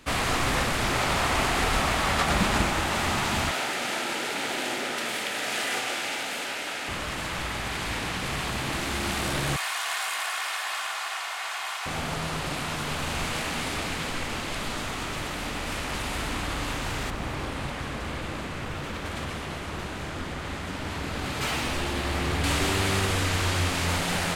сars driving dirt 2
Cars driving on a dirt. Early spring. Entrance to the Oktyabrskiy bridge.
Recorded 31-03-2013.
XY-stereo.
Tascam DR-40, deadcat